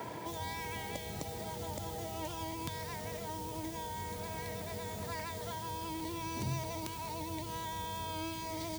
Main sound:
mosquito